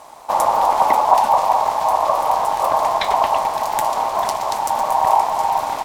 Gentle Rain Trickle with Thunder
recorded at Schuyler Lake near Minden, Ontario
recorded on a SONY PCM D50 in XY pattern
rain, thunder, trickle